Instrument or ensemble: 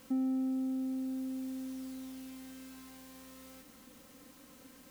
piano